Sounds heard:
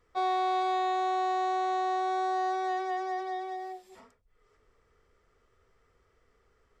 wind instrument and woodwind instrument, musical instrument, music